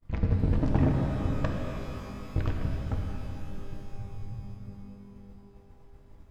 Hose gurgle short
Water draining out of a long garden hose made these funny gurgles when putting an ear up to the hose. Could possibly be used for gastrointestinal distress :0